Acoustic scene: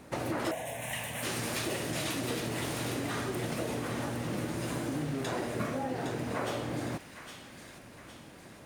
restaurant